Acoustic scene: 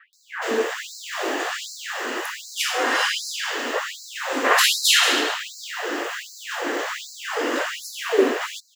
restaurant